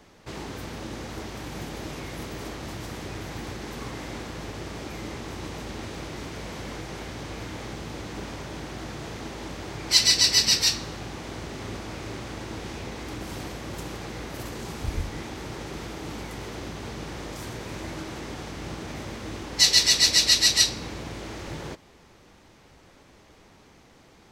green jay02
Various calls from two Green Jays. Recorded with a Zoom H2.
aviary, bird, birds, exotic, field-recording, jay, tropical, zoo